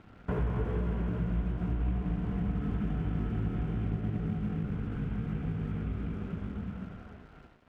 A horse vocalization edited using paulstretch and playing with tempo.
beast, chost, creature, ghoul, groan, growl, Halloween, haunted, horror, moan, monster, roar, scary, zombie